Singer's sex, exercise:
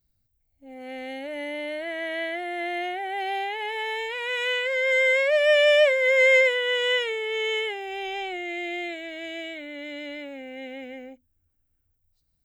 female, scales